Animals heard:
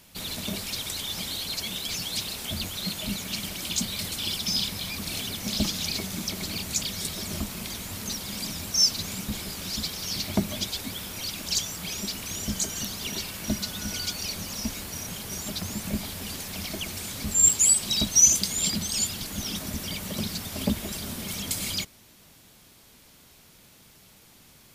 Red-billed Firefinch, Red-cheeked Cordonbleu